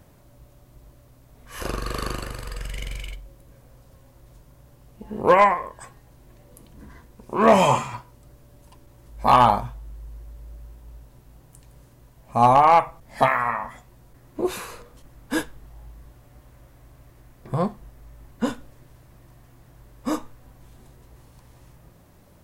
Sonidos de quejidos, cansancio, esfuerzo y demas
various sounds made after running or lifting something heavy o feeling releived
breath-out, panth, tired